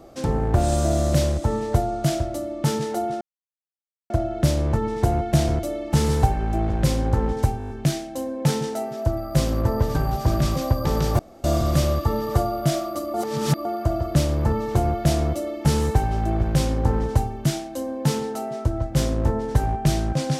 A mysterious beat for your mysterious projects!
thriller, mystery, Suspenseful, tense, adventure